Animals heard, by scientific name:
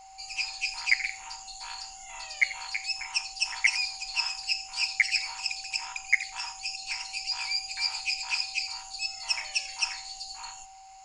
Dendropsophus minutus, Dendropsophus nanus, Leptodactylus podicipinus, Physalaemus albonotatus, Pithecopus azureus, Scinax fuscovarius